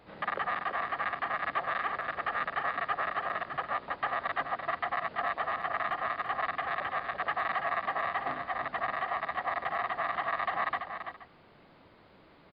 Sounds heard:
insect, wild animals, animal